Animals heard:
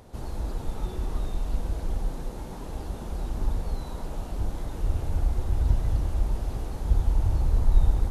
Red-winged Blackbird